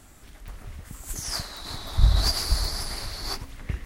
sonicsnaps LBFR Leslia,Maurine
Here are the recordings after a hunting sounds made in all the school. Trying to find the source of the sound, the place where it was recorded...
Binquenais, sonicsnaps, La, Rennes